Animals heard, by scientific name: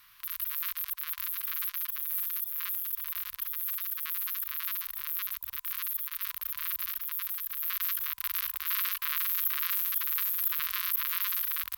Pycnogaster jugicola